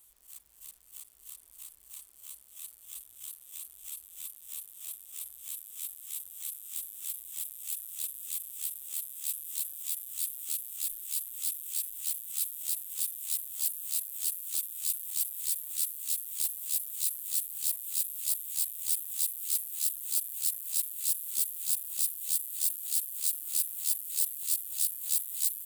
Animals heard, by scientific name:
Gomphocerus sibiricus